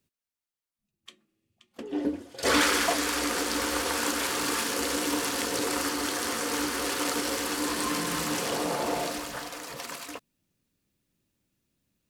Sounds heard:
toilet flush, domestic sounds and home sounds